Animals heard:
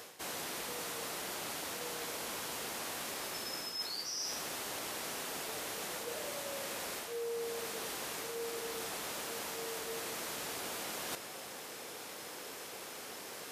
Black-throated Green Warbler, Mourning Dove